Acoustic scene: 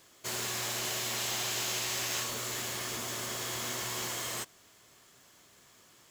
restroom